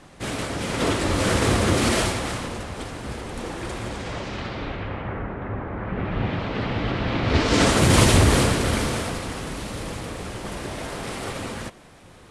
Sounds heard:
waves and surf, ocean, water